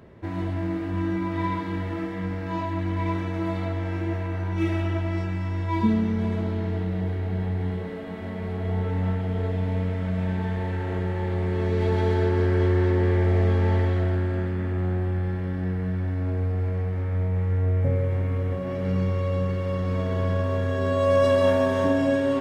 Dark Scandinavian Orchestra Slow Chill Relax Mood Sad Cinematic Atmo Amb Soundscape Surround
Sad, Cinematic, Dark, Atmo, Mood, Soundscape, Slow, Surround, Chill, Orchestra, Ambient, Amb, Relax, Scandinavian, Atmosphere